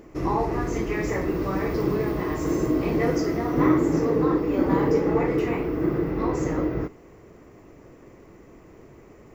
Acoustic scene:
subway